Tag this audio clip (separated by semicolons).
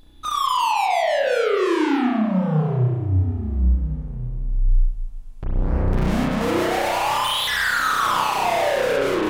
noise; filter; distorted-sweep; deep